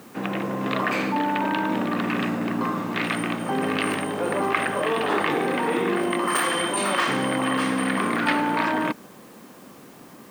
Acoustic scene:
cafe